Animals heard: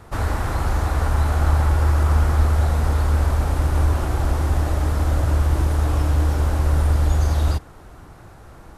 Ovenbird